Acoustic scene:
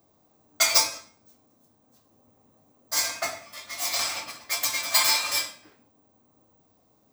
kitchen